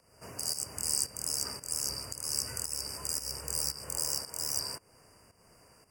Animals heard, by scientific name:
Eumodicogryllus bordigalensis